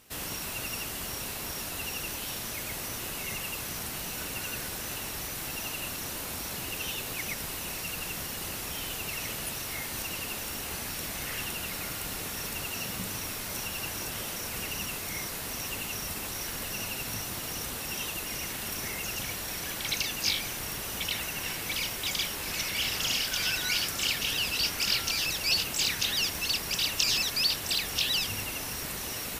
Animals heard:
White-browed Sparrow-Weaver